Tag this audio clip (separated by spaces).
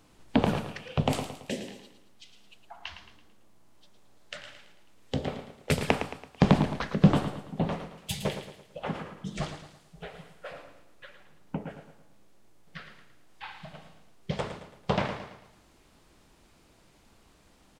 floor footsteps steps walking wood